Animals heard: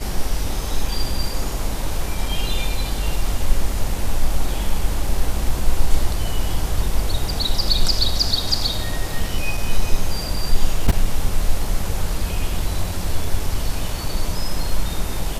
Black-throated Green Warbler, Hermit Thrush, Ovenbird, Red-eyed Vireo